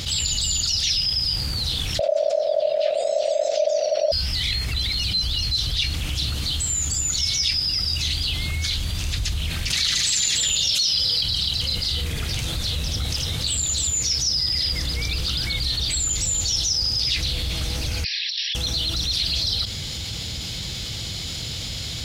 garden birds 02
Still in my garden, and the birds are singing. They really make you feel the summer breaking through a cold winter and spring.
This was recorded with a Sony HI-MD walkman MZ-NH1 minidisc recorder and a pair of binaural microphones.
garden, wind, binaural, birds